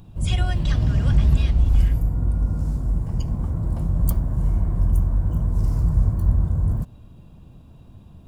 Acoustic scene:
car